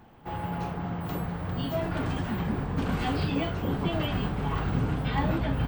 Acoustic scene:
bus